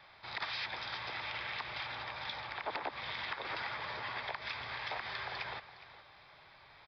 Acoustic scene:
elevator